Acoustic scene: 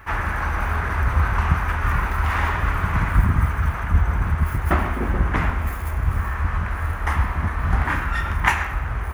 residential area